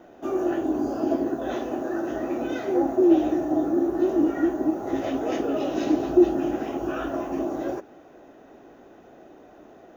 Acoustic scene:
park